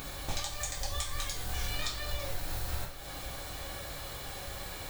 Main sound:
mosquito